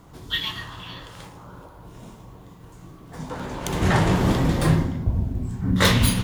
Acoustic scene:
elevator